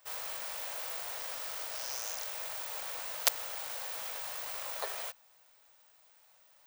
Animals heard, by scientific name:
Poecilimon thoracicus